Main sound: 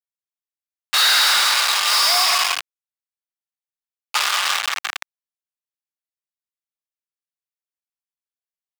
sigh